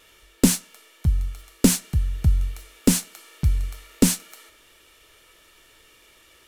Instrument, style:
drum kit, rock